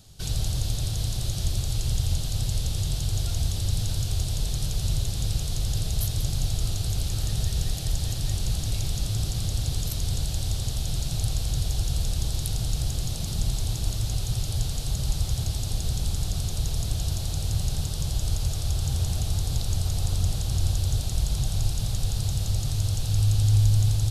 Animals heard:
White-breasted Nuthatch